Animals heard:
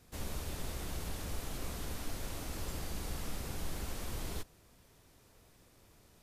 Ovenbird